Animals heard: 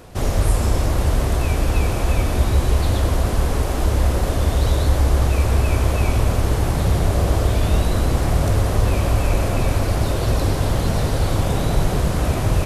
Tufted Titmouse